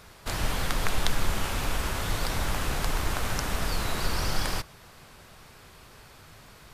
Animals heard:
Black-throated Blue Warbler